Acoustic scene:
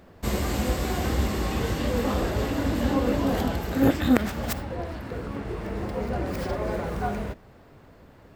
subway station